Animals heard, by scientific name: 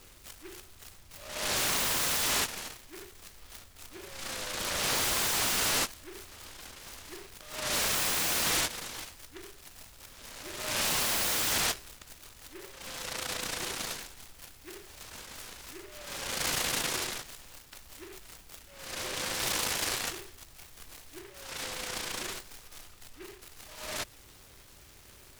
Adenomera diptyx, Leptodactylus labyrinthicus, Leptodactylus podicipinus, Physalaemus albonotatus